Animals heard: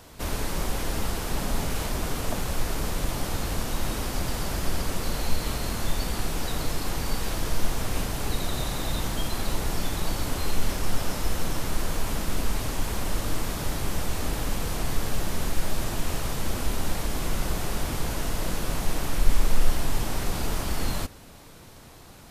Black-throated Blue Warbler, Winter Wren